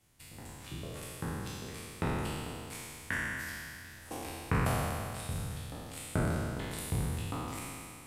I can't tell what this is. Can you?
passos me
that me recording my step sound in a silent ambiance (inside my room).
i was not really walking, just making some static steps in front of the
microphone. (i needed those for a short film)